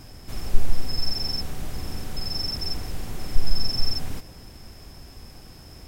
Japangardi japangardi! The sound of distant crickets chirping in the night air. The Warlpiri word for crickets is japangardi japangardi.